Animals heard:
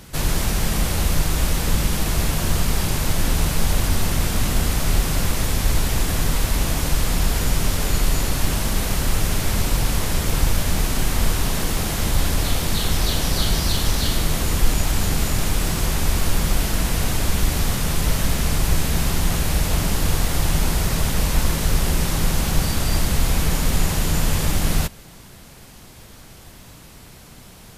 Black-throated Green Warbler, Golden-crowned Kinglet, Ovenbird